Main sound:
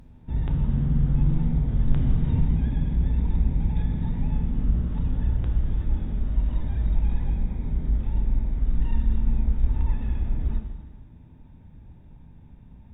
mosquito